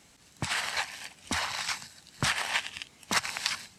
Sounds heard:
walk and footsteps